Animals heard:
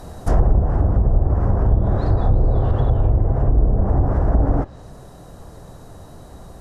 Veery